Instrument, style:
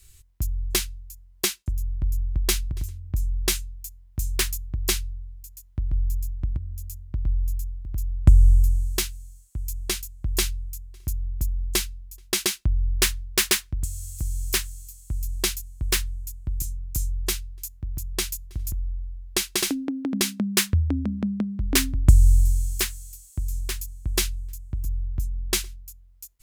drum kit, rock